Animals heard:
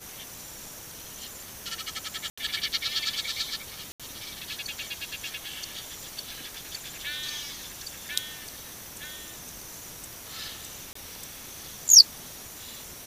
Egyptian Goose, Western Yellow Wagtail